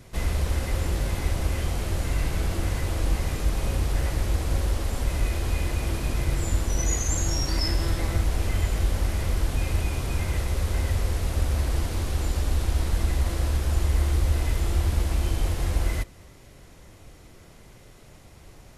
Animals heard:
Brown Creeper, Tufted Titmouse, White-breasted Nuthatch